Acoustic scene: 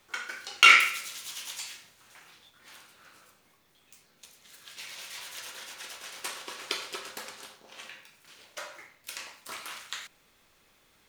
restroom